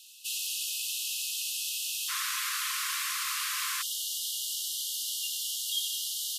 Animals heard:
Hermit Thrush